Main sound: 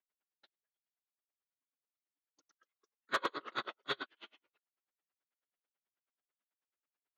cough